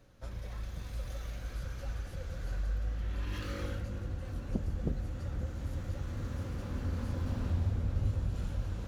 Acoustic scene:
car